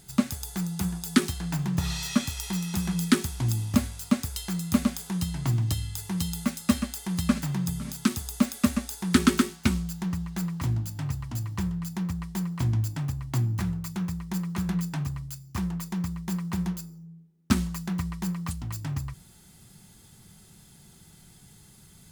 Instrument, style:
drum kit, latin